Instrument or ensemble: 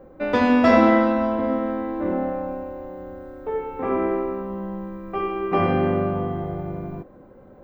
solo piano